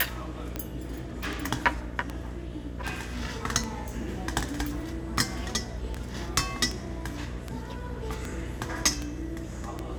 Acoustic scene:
restaurant